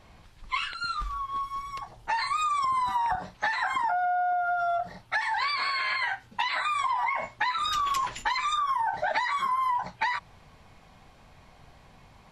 Howl Bark Whine
This is a digital field recording of my four dogs crying and howling. I used an Olympus Digital Voice Recorder VN-6200PC
bark, bulldog, cry, dog, dogs, howl, howling, poodle, whine